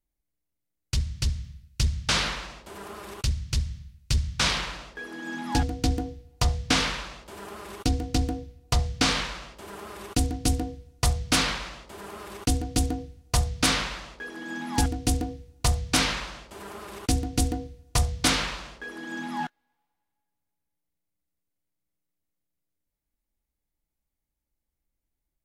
Breaks Beat 4811
A beat using a Breaks Kit/Sample at 117 BPM.
117, bass, beats, bpm, breaks, bumpin, cool, dub, egg, electronic, indian, kick, music, production, shaker, snare, snickerdoodle